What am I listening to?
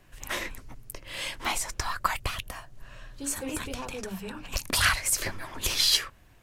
Áudio do som feito por uma pessoa ao pedir silêncio para outras que estavam cochichando, gravado pelo microfone "Neumann TLM 103 (condensador cardióide)" para a disciplina de Captação e Edição de Áudio do curso Rádio, TV e Internet, Universidade Anhembi Morumbi. São Paulo-SP. Brasil.
shut-up, silence, mute, silent